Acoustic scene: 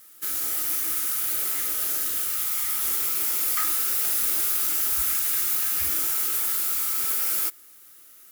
restroom